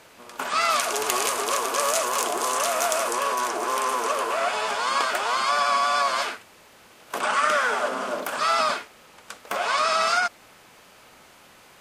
Killing the paper shredder with too many sheets. Then trying to get the paper out backwards and forwards. Etc.